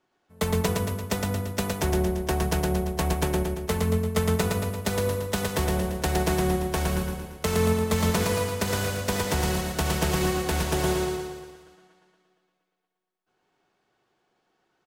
Lead Synth 128BPM F
Dirty electro house lead synth (128 BPM) F
Dirty, electro, F, house, lead, synth